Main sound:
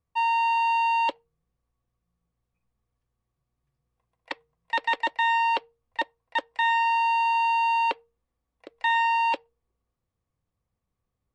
beep or bleep